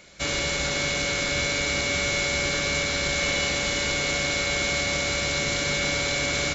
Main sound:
pump